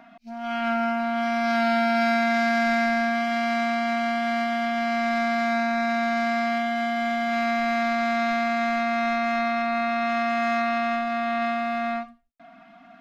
A long held Bb. Ive been using these samples for spectralist acousmatic stuff.